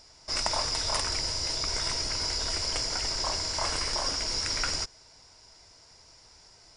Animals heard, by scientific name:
Boana lundii, Dendropsophus cruzi